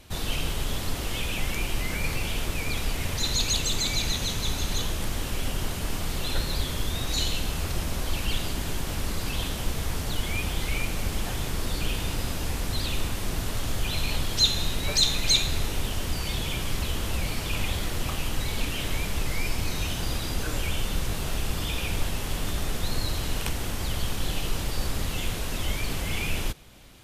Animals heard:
American Robin, Black-throated Green Warbler, Eastern Wood pewee, Red-eyed Vireo, Tufted Titmouse